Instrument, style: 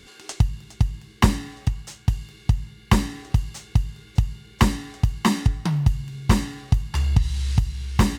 drum kit, pop